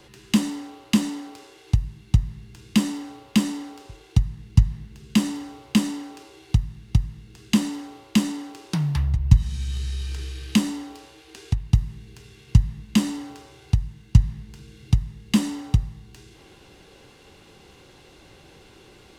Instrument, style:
drum kit, rock